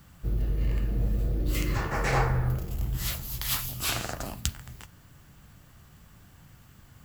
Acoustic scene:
elevator